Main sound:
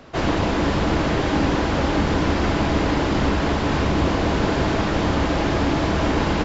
fan